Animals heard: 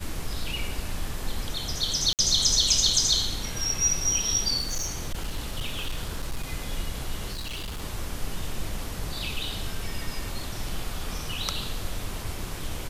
Black-throated Green Warbler, Ovenbird, Red-eyed Vireo, Wood Thrush